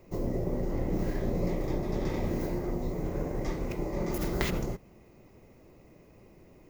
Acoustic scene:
elevator